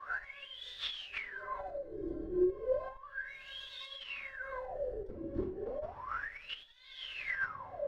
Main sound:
mosquito